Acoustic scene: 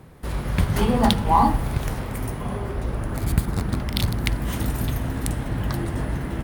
elevator